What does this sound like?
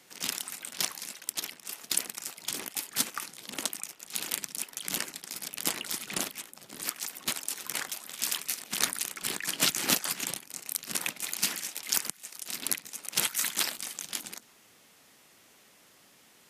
I put some tap water in a ziplock bag was swishing it around in my hand.